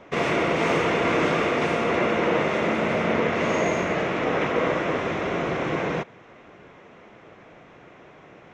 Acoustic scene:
subway